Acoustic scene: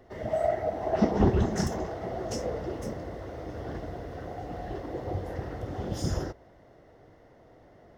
subway